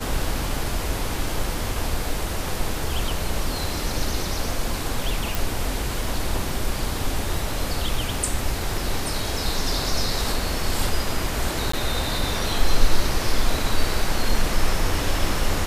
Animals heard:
Black-throated Blue Warbler, Ovenbird, Red-eyed Vireo, Winter Wren